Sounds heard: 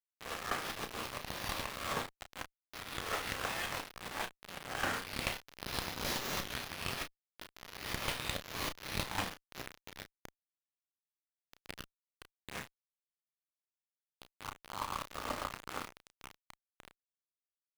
running water